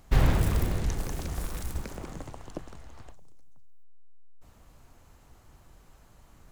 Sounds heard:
explosion